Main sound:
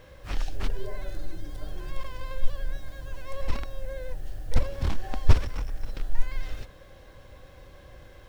mosquito